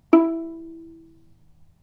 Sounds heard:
bowed string instrument, musical instrument, music